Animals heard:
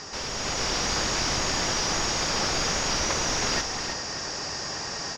Thrush-like Wren